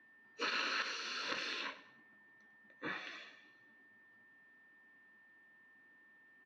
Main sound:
sniff